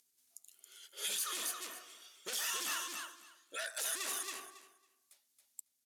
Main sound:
sneeze